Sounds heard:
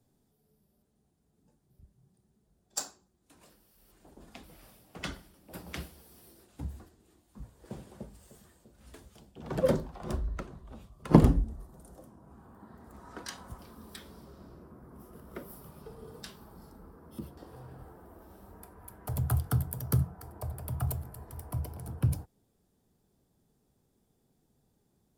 footsteps, keyboard typing, light switch, wardrobe drawer open close, window open close